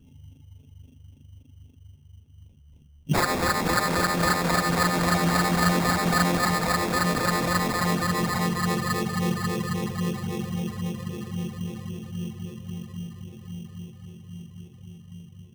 quantum harmonic spaced
A noise, a harmonic, from somewhere beyond space....then an ugly sound.